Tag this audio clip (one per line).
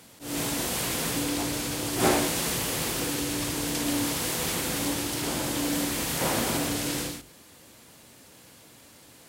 campus-upf
dishwasher
field-recording
UPF-CS14